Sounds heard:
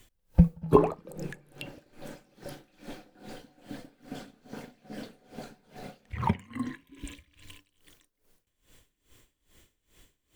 bathtub (filling or washing), sink (filling or washing), domestic sounds and home sounds